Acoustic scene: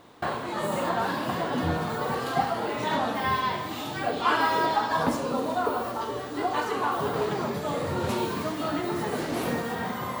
crowded indoor